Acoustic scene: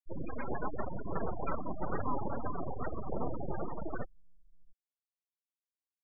crowded indoor